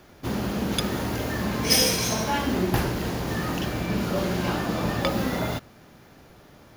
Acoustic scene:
restaurant